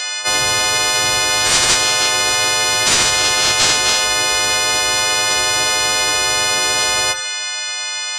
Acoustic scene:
park